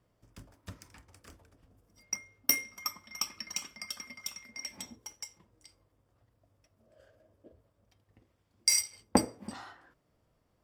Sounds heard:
cutlery dishes, keyboard typing